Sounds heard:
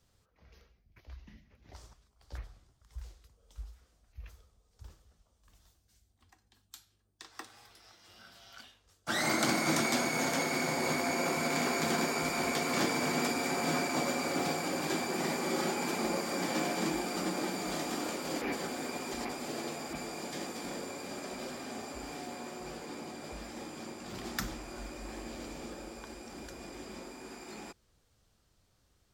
coffee machine, footsteps, window open close